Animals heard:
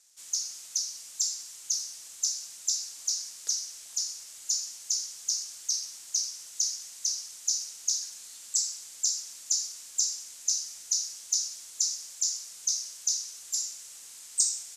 Eastern Chipmunk